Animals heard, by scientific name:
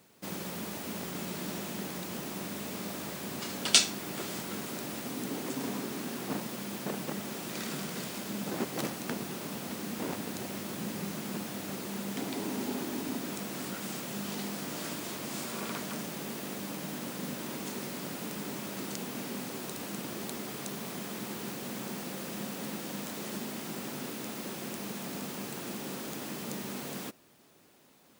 Chorthippus eisentrauti